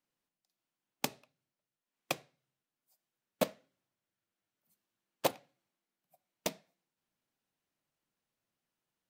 Alarm clock, hit snooze button
Hitting the snooze button on a plastic digital alarm clock
radio, snooze